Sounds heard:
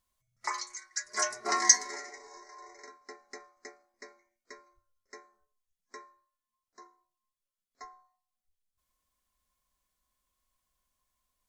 drip, trickle and dribble, chink and clink, domestic sounds and home sounds, liquid, pour, glass